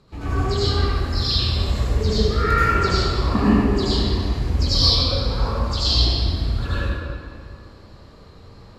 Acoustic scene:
park